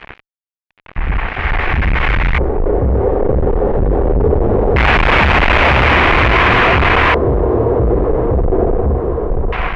Tuning car bass techno A84
a car with loud music inside, the windows of the car are closed.
it's very short but intense.